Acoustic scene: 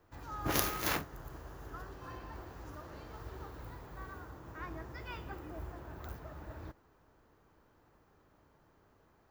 residential area